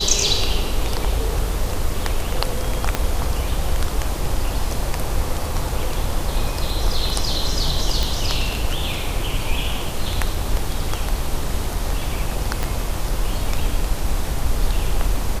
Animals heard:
Ovenbird, Red-eyed Vireo, Scarlet Tanager